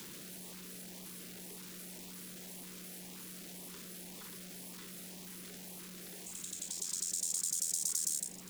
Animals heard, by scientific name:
Chorthippus eisentrauti